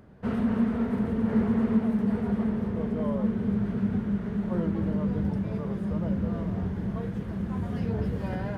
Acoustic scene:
subway